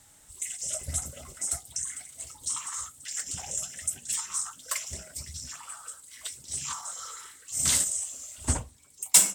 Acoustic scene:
restroom